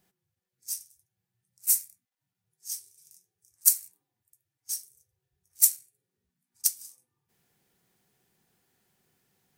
Salsa Eggs - Brown Egg (raw)
These are unedited multihit rhythm eggs, and unfortunately the recording is a tad noisy.
rhythm, percussion, samples, latin, multi-hit, plastic, egg